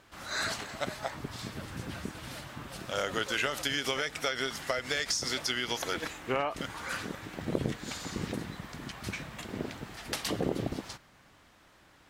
Detención de inmigrante escondido en el remolque de un camión en las inmediaciones del paso de Calais (Francia)
Immigrant Detention hidden in the trailer of a truck near the Pas de Calais (France)